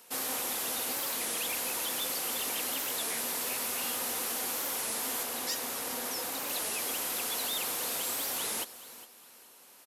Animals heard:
Hawaii Amakihi, House Finch